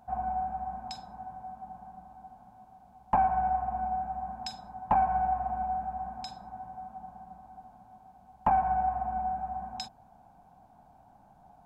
Ambient Groove 001
Produced for ambient music and world beats. Perfect for a foundation beat.
loops, ambient